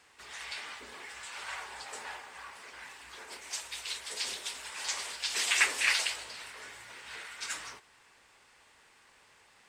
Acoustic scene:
restroom